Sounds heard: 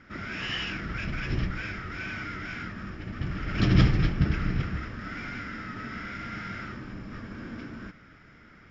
wind